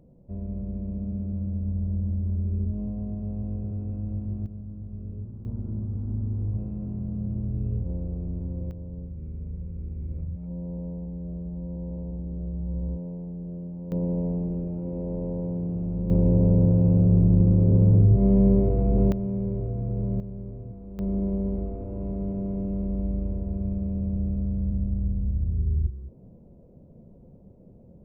a space sounding ambient sound backwards
Game, Fi, Sci, Sound